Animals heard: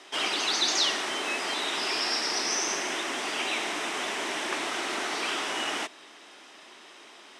Black-throated Blue Warbler, Chestnut-sided Warbler, Red-eyed Vireo